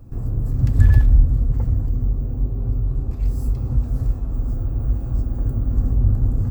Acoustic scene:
car